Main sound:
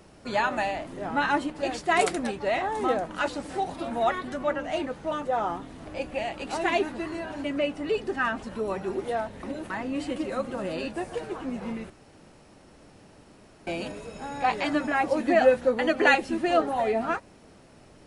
speech